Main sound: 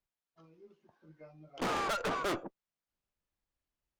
cough